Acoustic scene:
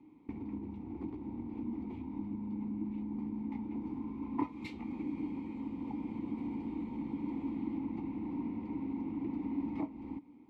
bus